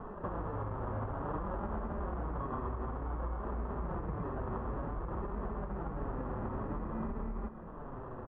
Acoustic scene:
street